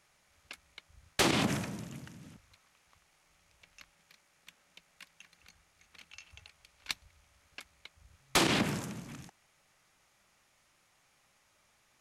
Me firing a friend's custom-made .50 BMG rifle. Sound of the bolt sliding into place along with two reports.Ripped from a personal home video. Recorded circa October 2007.